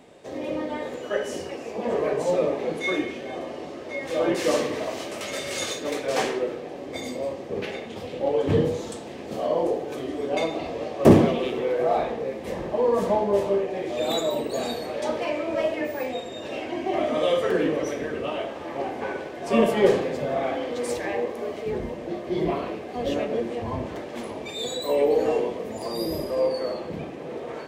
This recording was made at the Lean-To, a small-town bar and grill in Wasco, Oregon. Several people chatter and talk.
Recorded with: Sound Devices 702T, Sanken CS-1e